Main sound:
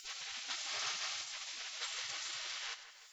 slide rail